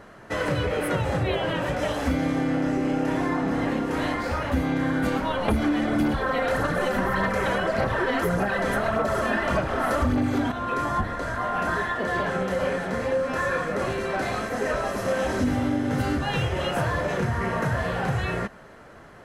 Local bar in sweden with some music and people talking,and after a while alittle soundcheck.